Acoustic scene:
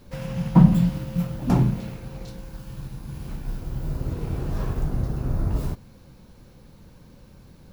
elevator